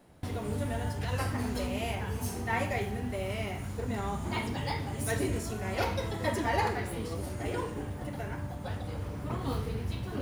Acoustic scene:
restaurant